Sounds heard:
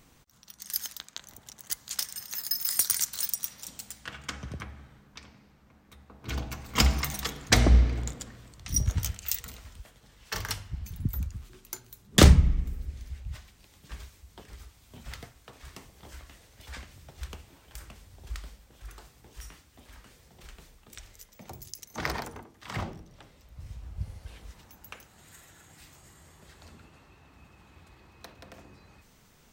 door open close, footsteps, keychain, window open close